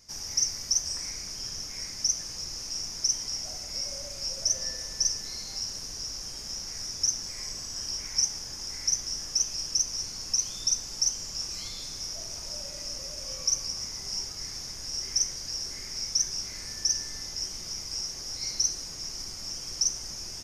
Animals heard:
Amazonian Motmot, Black-capped Becard, Black-faced Antthrush, Gray Antbird, Hauxwell's Thrush, Plumbeous Pigeon, Purple-throated Fruitcrow, Screaming Piha, Yellow-margined Flycatcher, unidentified bird